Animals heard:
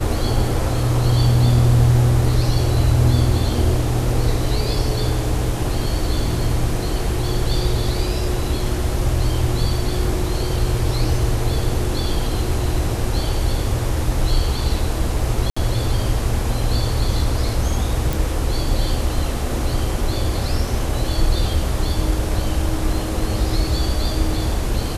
American Goldfinch